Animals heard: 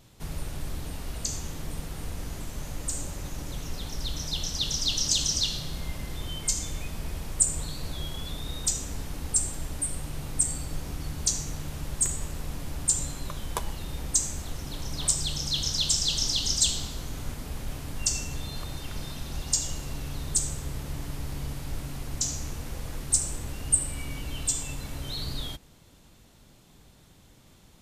Black-and-white Warbler, Eastern Chipmunk, Eastern Wood pewee, Hermit Thrush, Ovenbird